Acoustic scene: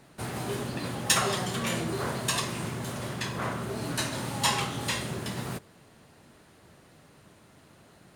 restaurant